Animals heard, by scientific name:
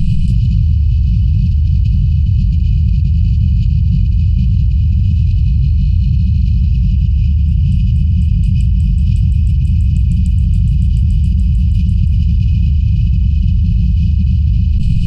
Microcentrum rhombifolium